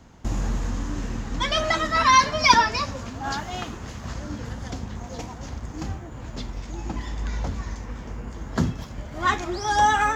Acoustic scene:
residential area